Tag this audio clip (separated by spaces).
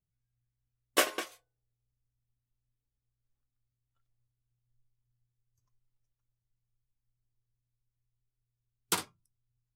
clang clank clanking clink iron metal metallic ting